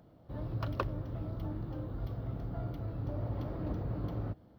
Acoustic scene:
car